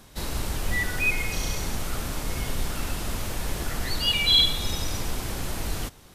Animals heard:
American Crow, Eastern Wood pewee, Pine Warbler, Wood Thrush